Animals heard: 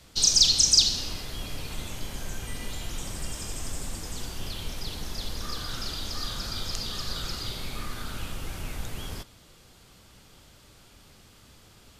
American Crow, Ovenbird, Red-eyed Vireo, Rose-breasted Grosbeak, Tennessee Warbler, Wood Thrush